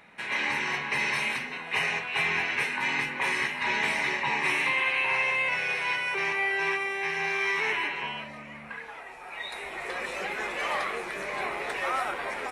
test in tuczno310710
31.07.2010: about 23.30. open-air festival in Tuczno (is a town in Walcz County, West Pomeranian Voivodeship in northwestern Poland) organised by MISIETUPODOBA (artistic association from Poznan).the test before some open-air concert.